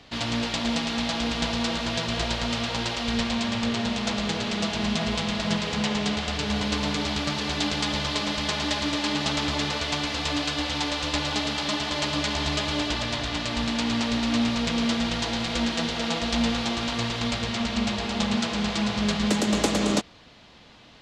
hope u like it did it on ableton live its mint and played the tune on keyboard :D